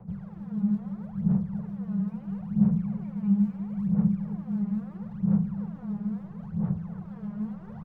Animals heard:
unidentified bird